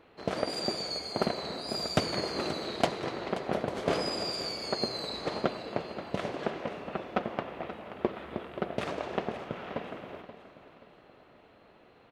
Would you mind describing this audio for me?
Recorded with the zoom recording device on New Year's Eve 01.01.2019 in Hessen / Germany. A firework in a small town.
movie, Rockets, film, cannon, suspense, atmosphere, horror, ambient, bangers, guns, soundscape, boom, dramatic, dark, ambience, shot, drone, background, firework, strikes, hollywood, blasts, mood, background-sound, New-Years-Eve, cinematic